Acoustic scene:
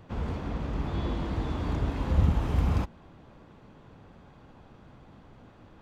residential area